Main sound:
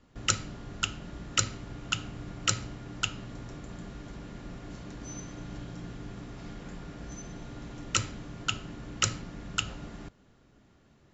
valve